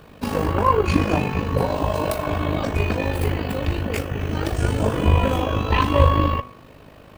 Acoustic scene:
park